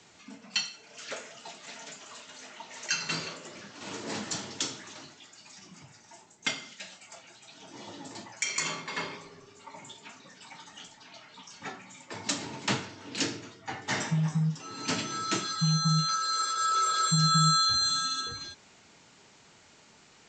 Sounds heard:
cutlery dishes, phone ringing, running water